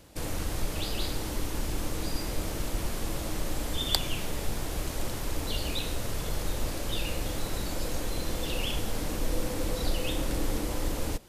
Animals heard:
Red-eyed Vireo, Winter Wren